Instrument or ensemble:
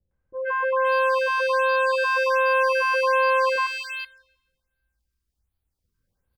accordion